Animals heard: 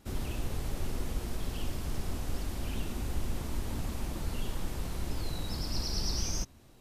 Black-throated Blue Warbler, Eastern Wood pewee, Red-eyed Vireo